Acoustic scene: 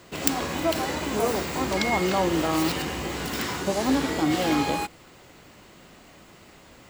restaurant